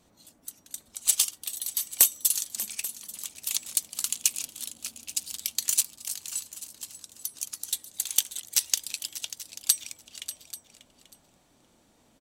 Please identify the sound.
forks being raddled
Forksing being rubbed together
forks, raddled, Utensils